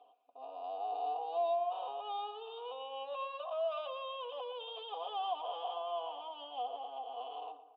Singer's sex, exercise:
female, scales